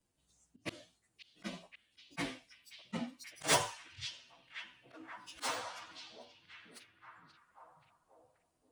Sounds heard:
door open close, footsteps, keychain